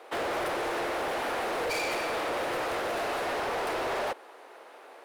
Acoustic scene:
subway station